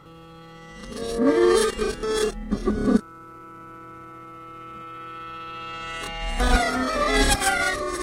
tk 11 mic scrape 3rvrslo
A heavily processed sound of a mic scraping on guitar strings.
electronic, guitar, music, processed